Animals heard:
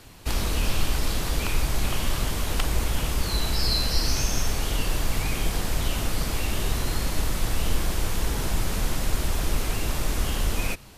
American Robin, Black-throated Blue Warbler, Eastern Wood pewee, Ovenbird, Scarlet Tanager